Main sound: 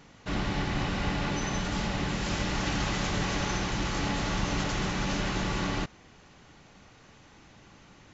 fan